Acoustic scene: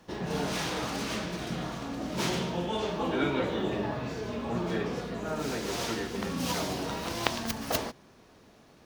crowded indoor